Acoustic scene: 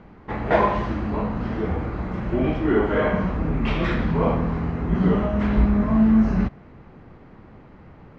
restaurant